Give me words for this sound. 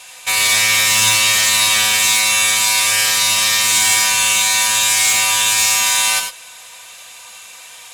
Electric razor <CsG>
Recorded using Zoom H2n. The rare occasion I am shaving my face.